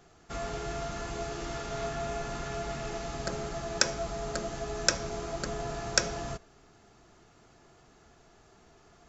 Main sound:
valve